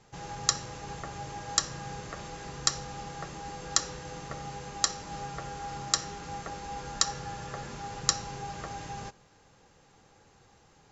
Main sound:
valve